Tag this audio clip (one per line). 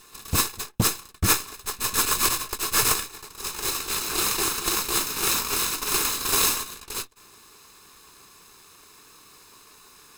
game
glass
rhythm
mancala
swirl
metal
clatter